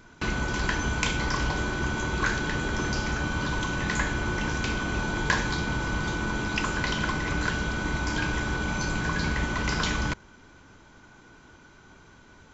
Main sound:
pump